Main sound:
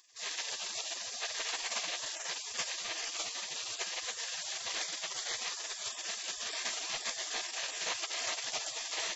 pump